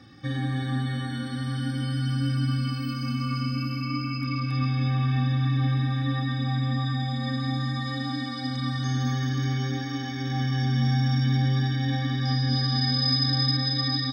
THE REAL VIRUS 06 - BELL DRONE - C4
Drone bell sound. Ambient landscape. All done on my Virus TI. Sequencing done within Cubase 5, audio editing within Wavelab 6.
ambient, bell, drone, multisample